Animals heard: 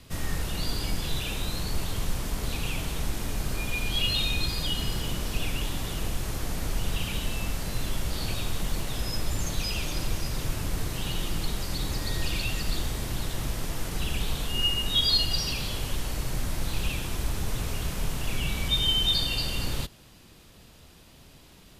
Eastern Wood pewee, Hermit Thrush, Ovenbird, Red-eyed Vireo